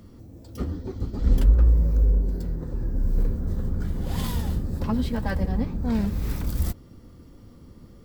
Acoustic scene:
car